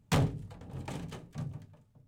Plastic, jerrycan, percussions, hit, kick, home made, cottage, cellar, wood shed
Plastic, cellar, cottage, hit, home, jerrycan, kick, made, percussions, shed, wood